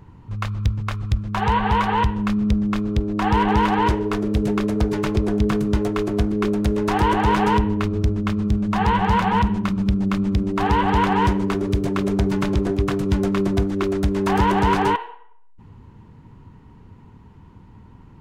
finger song
song based on sampled sirens and rhythm samples. As heard on 'Finger Broadway'
freaky, strange, weird